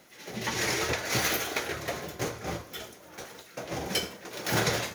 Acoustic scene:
kitchen